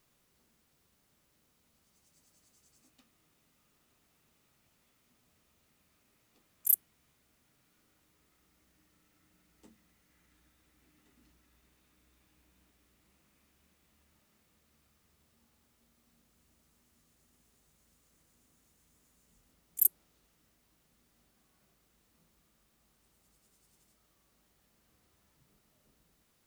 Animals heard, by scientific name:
Pholidoptera griseoaptera